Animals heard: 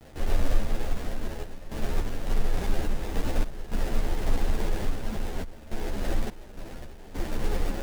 Erckel's Francolin, Eurasian Skylark, Hawaii Amakihi